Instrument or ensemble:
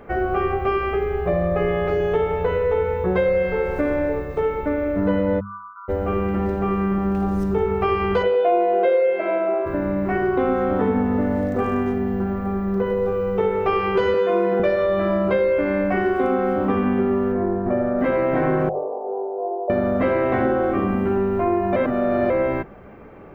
solo piano